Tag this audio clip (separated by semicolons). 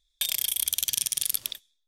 windup; winding-up